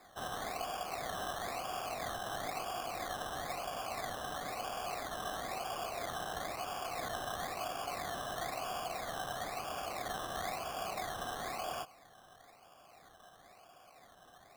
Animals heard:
Black-throated Blue Warbler, Pine Warbler